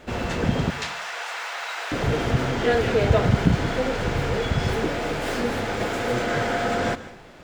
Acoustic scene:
subway